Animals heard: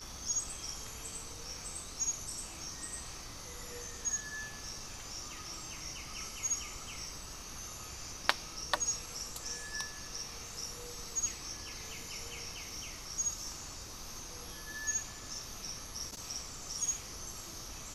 Black-faced Antthrush, Chestnut-winged Foliage-gleaner, Cinereous Tinamou, Gray-fronted Dove, Undulated Tinamou, White-winged Becard, unidentified bird